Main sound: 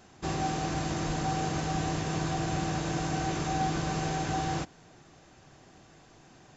fan